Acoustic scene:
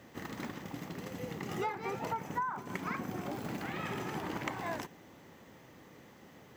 park